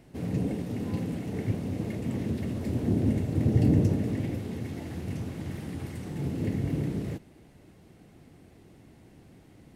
Storm Rain from Porch perspective
Storm Rain from Porch
recorded on a Sony PCM D50
xy pattern
from, Porch, Rain, Storm